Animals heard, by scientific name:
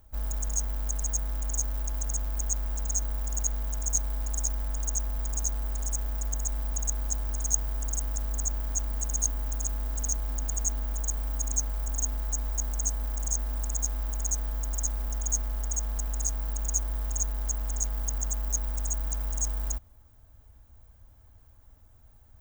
Zvenella geniculata